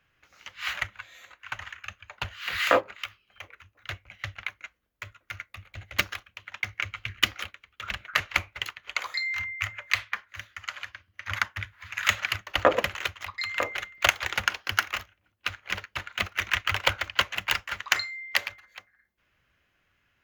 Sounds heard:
keyboard typing, phone ringing